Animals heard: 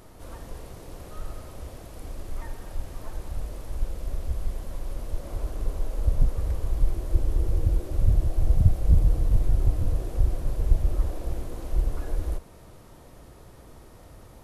Canada Goose